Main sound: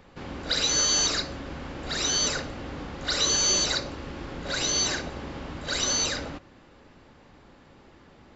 slide rail